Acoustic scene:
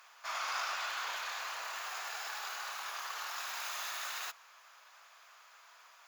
street